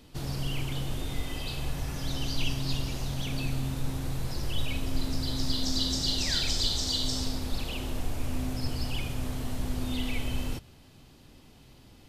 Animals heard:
Chestnut-sided Warbler, Ovenbird, Red-eyed Vireo, Wood Thrush